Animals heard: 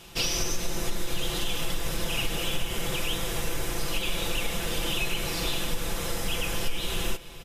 Black-throated Blue Warbler, Ovenbird, Red-eyed Vireo